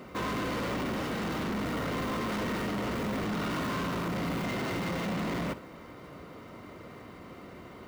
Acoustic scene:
cafe